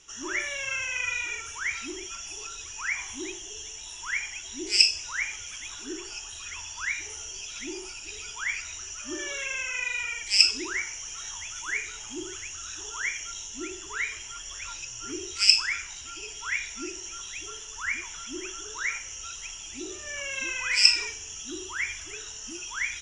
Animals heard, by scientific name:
Boana raniceps, Dendropsophus minutus, Leptodactylus fuscus, Leptodactylus labyrinthicus, Physalaemus albonotatus